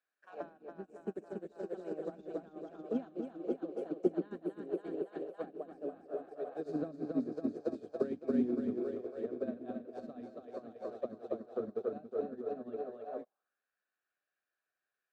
trump what
srry Nautural reverb coused by computer errors
says, things, trump, vomiting